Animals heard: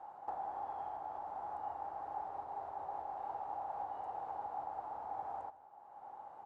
Blue Jay